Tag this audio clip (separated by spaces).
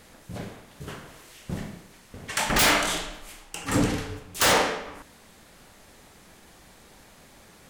wooden wood slam sound door